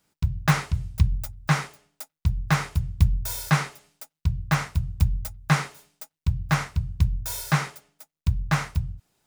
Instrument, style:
drum kit, rock